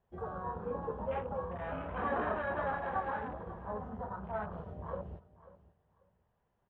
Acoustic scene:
restaurant